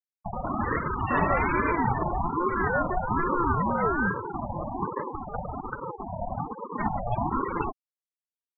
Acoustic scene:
crowded indoor